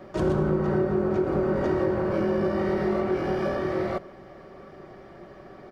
Creepy Loop SoundSmith
Hidden creatures making abominable noises in the shadows....
all original sounds looped for some fun!